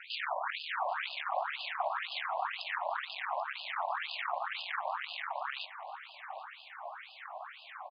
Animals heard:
Black-capped Chickadee